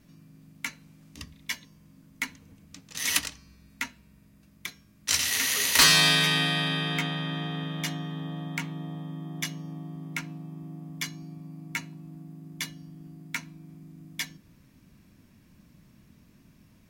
Seinäkello lyö 12, lyö puoli / Old clock from the 1800s on the wall strikes 12, fast single chimes, ticking, half strike (Schwartzwald)
Vanha kello 1800-luvun lopulta, lyö 12, nopea yksöislyönti, tikitysta, lyö puoli. (Schwartzwaldilainen).
Paikka/Place: Suomi / Finland / Nummela
Aika/Date: 23.05.1992
Yle, Suomi, Strike, Field-Recording, Finnish-Broadcasting-Company, Kello, Chime, Clock